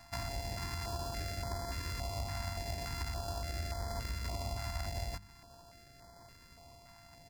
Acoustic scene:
park